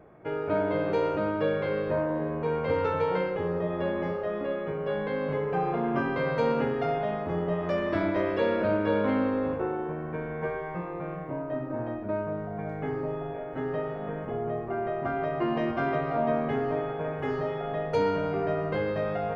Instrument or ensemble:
solo piano